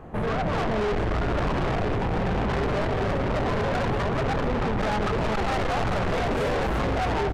Recorded near home plate in a minor-league ballpark. The home team is at bat. There is lots of chatter in the crowd, you can occasionally hear the "smack!" of the pitched ball hitting the catcher's glove, but there is very little audible that can be related to action on the field until about half way through when the batter hits an RBI and the crowd cheers.
This is followed by more crowd chatter, announcements, and the sound of a batter hitting a fly which is caught for an out.
ambient, baseball, crowd, game, hit, league, minor, out